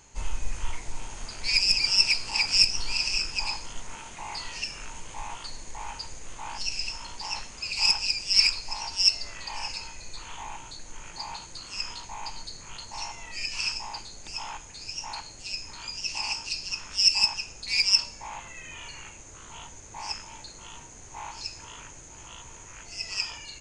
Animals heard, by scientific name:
Dendropsophus minutus, Dendropsophus nanus, Physalaemus albonotatus, Scinax fuscovarius